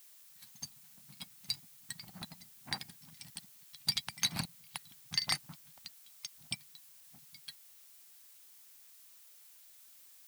Wind chimes
chimes, night, wind, wind-chimes